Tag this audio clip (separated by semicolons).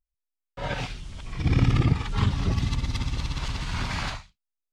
growl; scary; beast; creature; giant-monster; monster